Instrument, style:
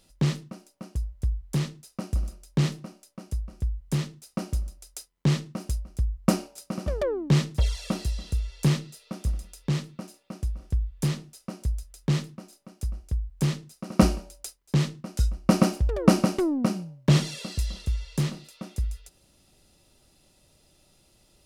drum kit, latin